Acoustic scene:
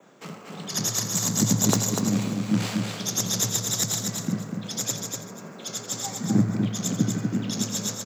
park